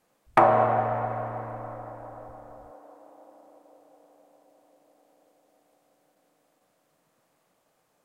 propane tank deep hit 2
Field recording of approximately 500 gallon empty propane tank being struck by a tree branch. Recorded with Zoom H4N recorder. For the most part, sounds in this pack just vary size of branch and velocity of strike.
field-recording, hit, metallic, propane, reverberation, tank, wood